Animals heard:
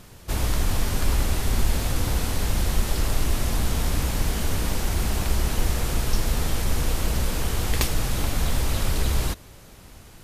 Ovenbird